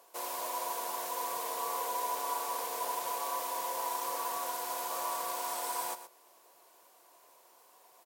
Denver Millennium Bridge 03
Contact mic recording of the Millennium Bridge in Denver, CO, USA, from the lower southeast stay third from the pylon. Recorded February 21, 2011 using a Sony PCM-D50 recorder with Schertler DYN-E-SET wired mic.
contact-mic, Millennium-Bridge, normalized, construction-noise, contact, Sony, mic, Colorado, Denver, bridge, Schertler, DYN-E-SET, wikiGong, PCM-D50, contact-microphone, field-recording, construction